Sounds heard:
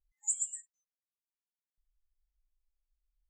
chirp and tweet, bird vocalization and bird call and bird song, bird, wild animals, animal